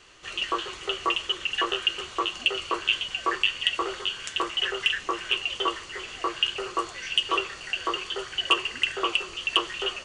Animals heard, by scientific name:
Boana faber, Elachistocleis bicolor, Leptodactylus latrans, Physalaemus cuvieri, Scinax perereca, Sphaenorhynchus surdus